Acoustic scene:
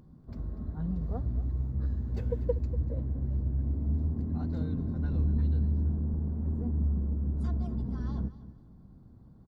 car